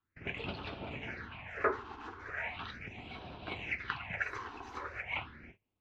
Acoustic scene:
kitchen